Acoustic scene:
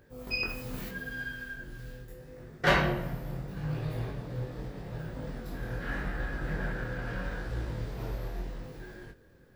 elevator